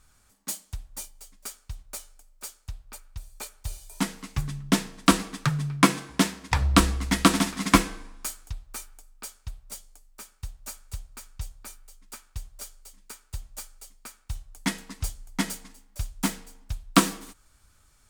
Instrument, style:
drum kit, neworleans